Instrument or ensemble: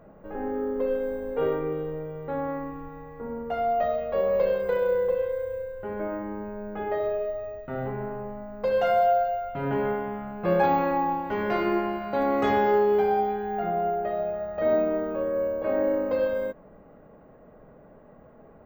solo piano